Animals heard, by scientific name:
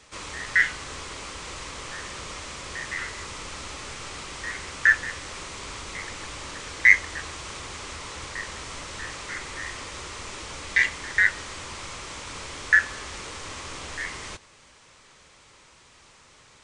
Boana bischoffi